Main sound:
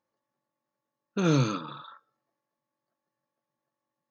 sigh